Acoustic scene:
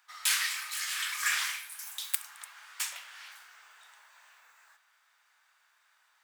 restroom